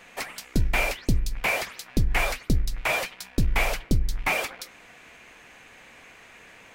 duppyD+B03 170bpm
Drum n Bass style heavyweight beat with squelchy synth snare and a thin synth bed